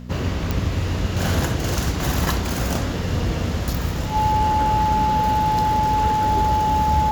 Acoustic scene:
residential area